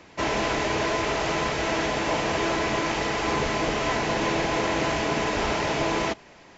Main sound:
fan